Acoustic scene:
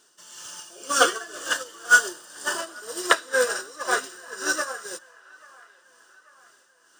restaurant